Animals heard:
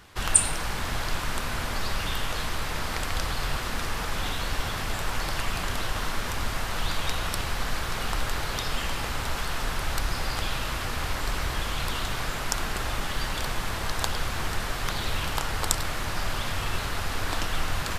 Red-eyed Vireo, Unknown